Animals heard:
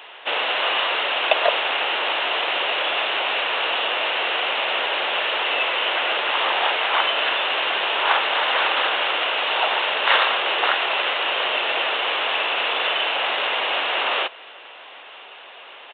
Hermit Thrush